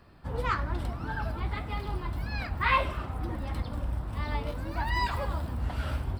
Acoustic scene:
park